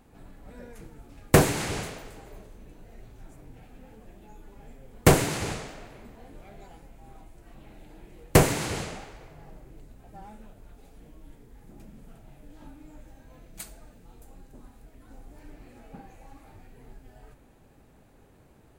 Version with parallel compression - for the extra Drama ;-) !
Recording of the tourist shooting range at the Cu Chi Tunnels, former hideout and supply system of the Vietcong Guerilla. Located north of Ho Chi Minh City / Vietnam.
Sounds of real rounds of AK47, M16, M60 and some other guns I can't specify.
Fun fact: one bullet is about 1.65$ (less for the small guns, more for the bigger ones), so in this recording, approximately 230$ were blown into the air ;-)
Date / Time: 2017, Jan. 09 / 12h43m